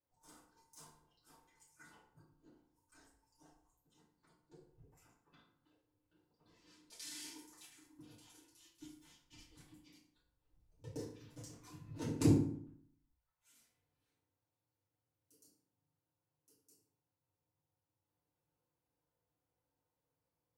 This is me eating Pringles. Recorded with a Rhode NT 1a in my home studio.
Eating, Foley, Pringles, Studio